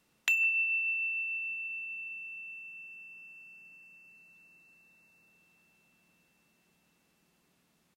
Aud Energy chime high note pure
energetic healing sound